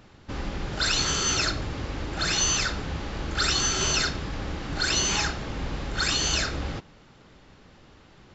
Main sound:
slide rail